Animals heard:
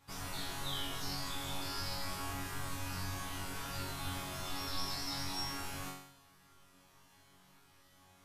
Fox Sparrow, MacGillivray's Warbler, Mountain Chickadee, Western Tanager